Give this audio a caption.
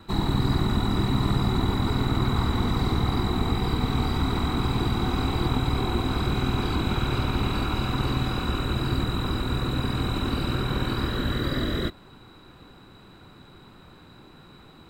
soundscapes at hammerklavier's neighborhood